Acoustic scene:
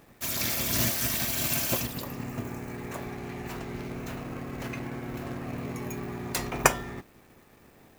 kitchen